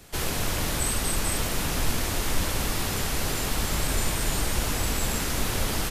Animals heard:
Golden-crowned Kinglet